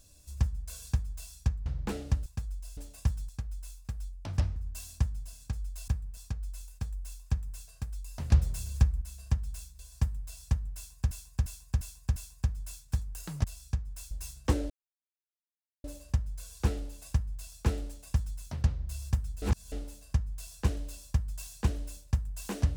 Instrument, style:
drum kit, dance